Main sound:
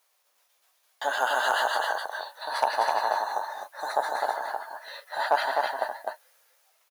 laughter